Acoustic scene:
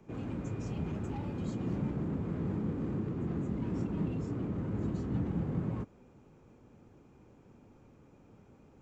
subway